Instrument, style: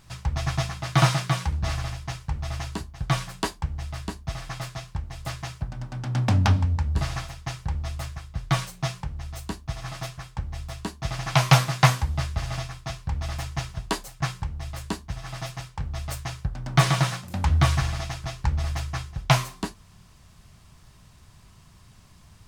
drum kit, latin